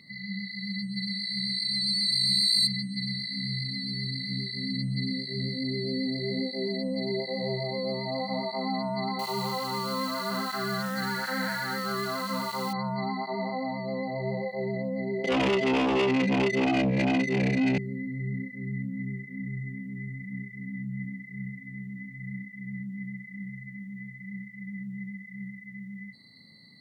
Recorded with Volca FM and Microbrute, processed with DOD G10 rackmount, Digitech RP80 and Ableton